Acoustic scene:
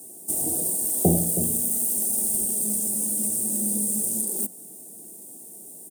restroom